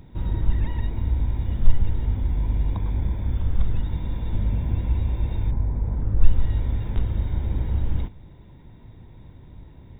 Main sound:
mosquito